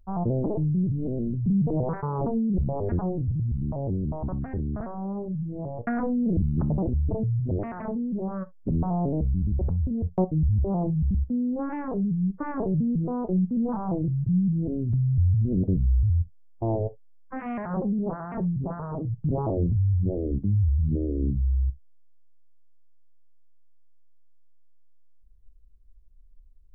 Computer Malfunction
This is a recording of me smacking keys like a mad man, while shifting the pitch and mod wheel of a midi keyboard. Enjoy.